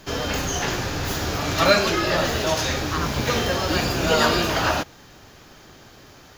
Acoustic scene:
crowded indoor